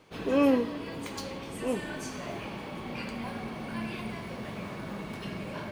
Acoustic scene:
subway station